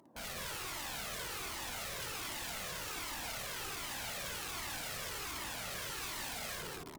bow navy ambience
ambiance in the bow of a navy ship at the night, traveling at the sea